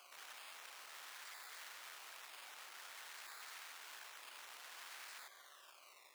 Random Ghost, Shepard's Tone type of audio
ghostly, shepard